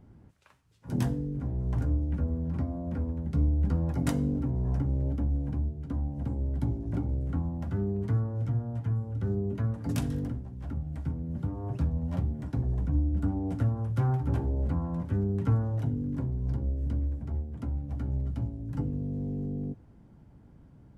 Double bass walking
trance, drumbass, effect, club, techno, electronic, bass, glitch-hop, rave, dub, house, sub, doublebass, loop, electro, dub-step, fx, dance